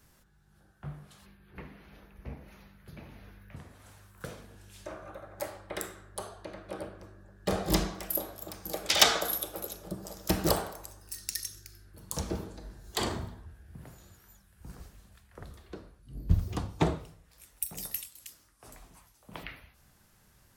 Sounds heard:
door open close, footsteps, keychain